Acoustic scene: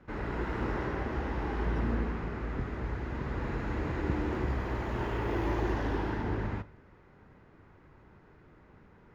street